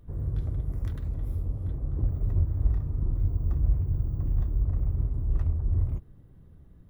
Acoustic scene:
car